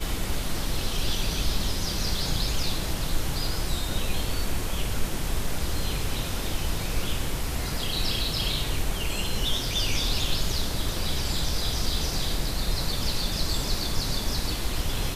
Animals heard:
Black-capped Chickadee, Chestnut-sided Warbler, Eastern Wood pewee, Mourning Warbler, Ovenbird, Red-eyed Vireo, Scarlet Tanager